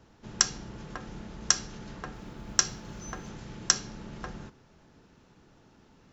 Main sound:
valve